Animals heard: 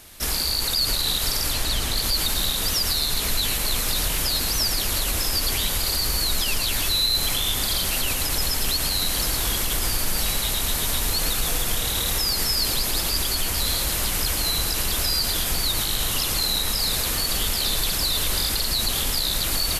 Eurasian Skylark